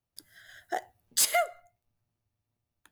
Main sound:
sneeze